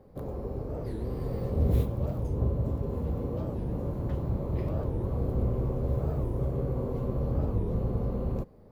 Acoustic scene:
bus